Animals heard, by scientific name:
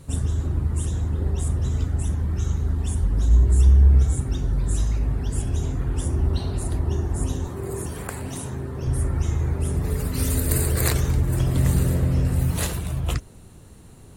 Yoyetta repetens